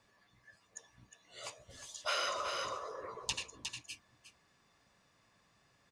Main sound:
sigh